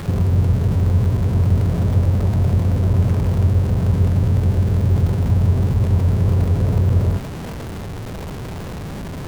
navy bow ship sunset
ambience of a travelng in a mexican navy ship, recorded in the bow at the sunrise very quiet